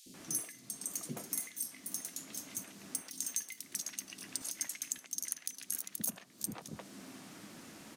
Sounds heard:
keychain, wardrobe drawer open close